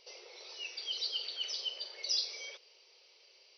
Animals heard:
Apapane, Hawaii Creeper